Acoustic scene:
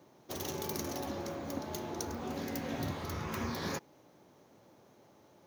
street